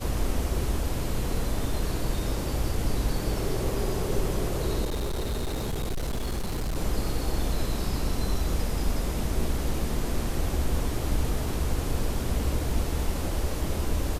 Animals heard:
Winter Wren